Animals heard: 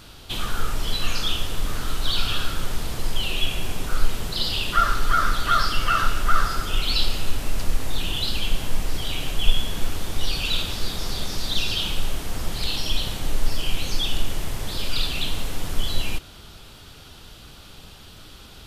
American Crow, Ovenbird, Red-eyed Vireo